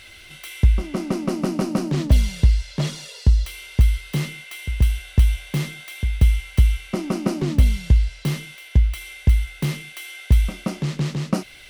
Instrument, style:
drum kit, rock